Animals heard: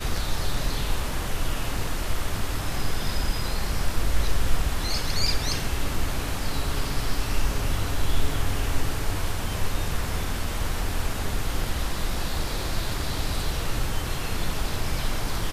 Black-throated Blue Warbler, Black-throated Green Warbler, Ovenbird, Unknown